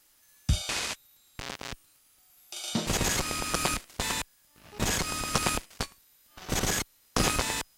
Circuit bent drum sounds
Circuit bent Casio MT-260 with added patchbay producing unusual drum patterns and glitches.
distorted, bent, glitch, circuitry, casio, synth, panning, right, electronic, hard, drums, circuit, left, noise